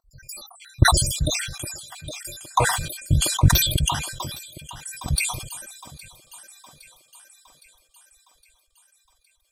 DJFBeat Hip Hop
Just a simple Hip Hop beat.
rap, smooth, hip-hop, drums